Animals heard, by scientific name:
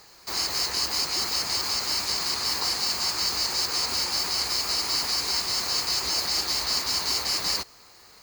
Cicada orni